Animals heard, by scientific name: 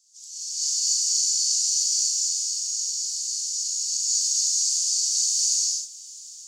Cicada orni